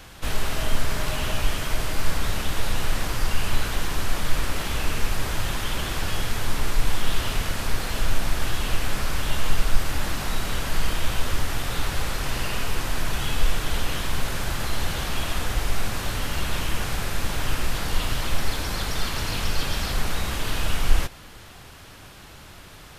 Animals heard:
Ovenbird, Red-eyed Vireo